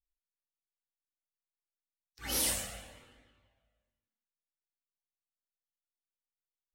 Space Title SFX
2 sounds actually, I used this for a title reveal and dissolve sequence. Sound of a servo motor mixed in with a click and whoosh, followed by a whoosh. Could be used for anything alone or together. The gap in the middle is silence.
mechanical, robot, servo, space, tech, title, whoosh, zip